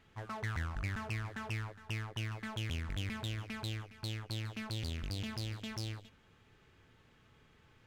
This is a looper I made in Cubase with a VST instrument called Rubber Duck. Added a reverb and delay. It runs over several breaks at 112bpm. Hope you enjoy :)